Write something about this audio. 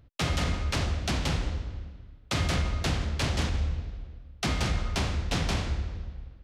Terminator Drums 003 - (170)
Playing drums similar to the Terminator movie. BPM: 170
Film, Terminator, Loop